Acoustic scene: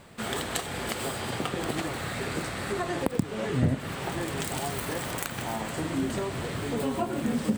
crowded indoor